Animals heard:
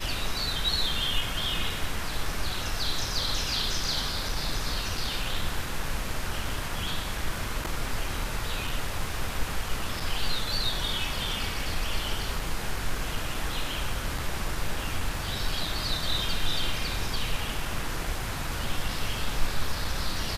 Ovenbird, Red-eyed Vireo, Veery